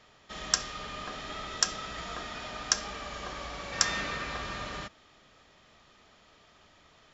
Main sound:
valve